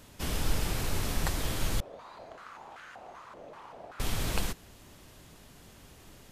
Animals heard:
Black-and-white Warbler, Hermit Thrush